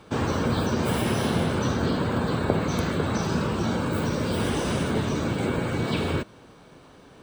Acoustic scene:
residential area